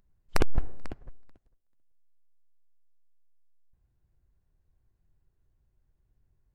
Distant Gunshot 2 (Mono)
A distant gunshot SFX created by heavily, heavily editing me thwacking my microphone, in Audacity.
Distant, Firefight, Gunfire